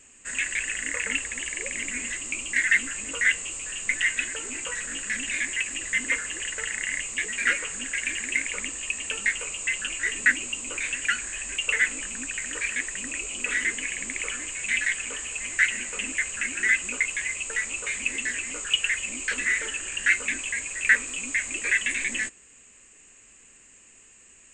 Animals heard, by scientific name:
Boana bischoffi, Boana faber, Leptodactylus latrans, Sphaenorhynchus surdus